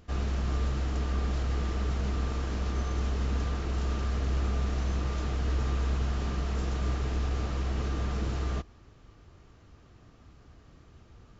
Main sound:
fan